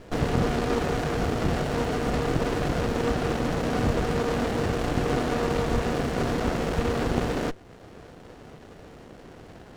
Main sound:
fan